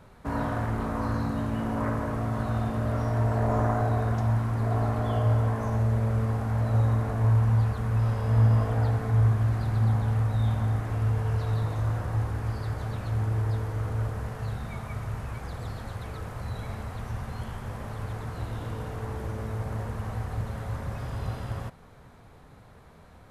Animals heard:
American Goldfinch